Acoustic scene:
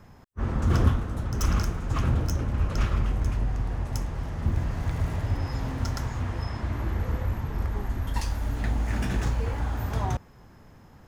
bus